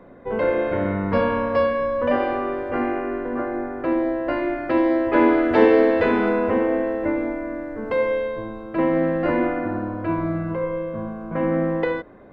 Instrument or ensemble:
solo piano